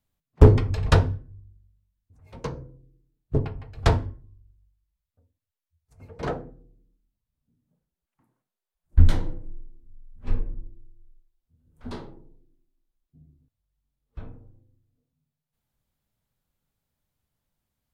Heavy Bunker's Door
Several different openings, closings, bangs etc. Different recording positions in the file!
Mic: 2x Neumann KM184
Preamp: Millennia HV-3D
metal, open